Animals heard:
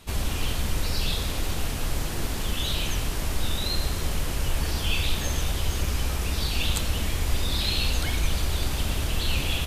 Eastern Wood pewee, Red-eyed Vireo